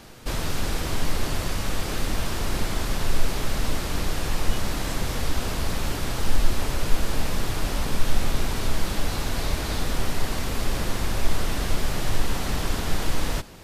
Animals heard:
Ovenbird